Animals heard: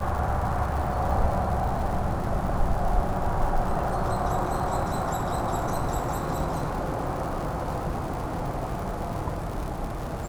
unidentified bird